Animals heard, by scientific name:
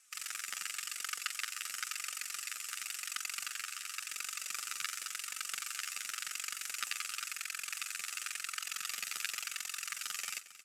Polysarcus denticauda